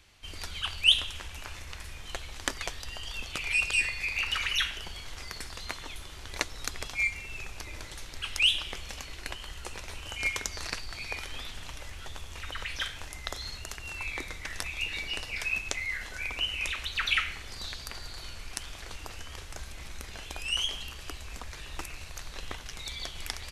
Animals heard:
Hawaii Akepa, Iiwi, Omao, Red-billed Leiothrix